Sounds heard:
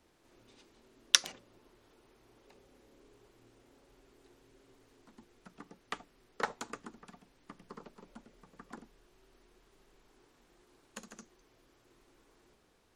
keyboard typing, light switch